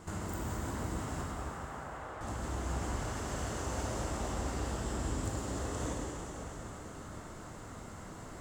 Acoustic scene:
street